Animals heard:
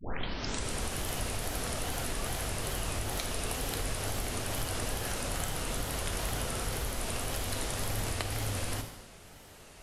Canada Goose